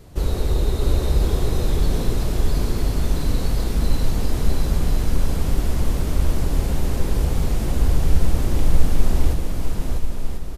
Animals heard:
Winter Wren